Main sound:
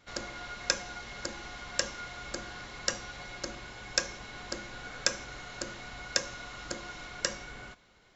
valve